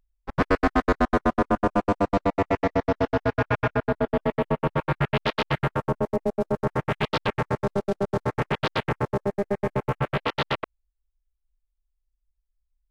Rhythmically gated, slow, dropping filter sweep with periodic cutoff modulation from a Clavia Nord Modular synth.
fx, slow, sweep, rhythmic, drop, filter, modular, bleep, nord, synth, gated, clavia